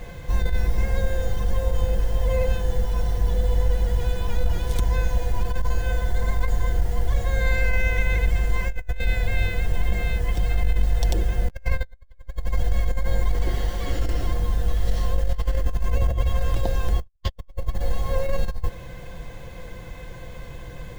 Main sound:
mosquito